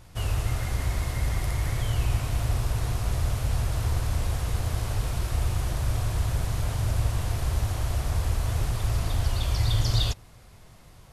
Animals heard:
Northern Cardinal, Ovenbird